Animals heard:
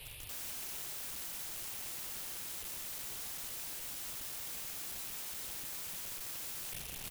American Robin, Black-and-white Warbler, Red-eyed Vireo